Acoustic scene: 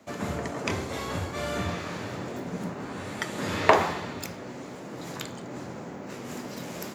restaurant